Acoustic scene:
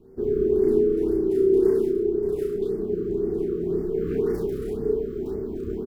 bus